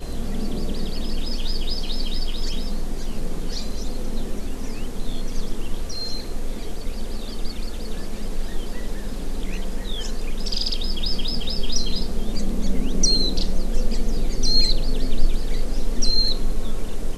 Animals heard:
Chinese Hwamei, Hawaii Amakihi, Warbling White-eye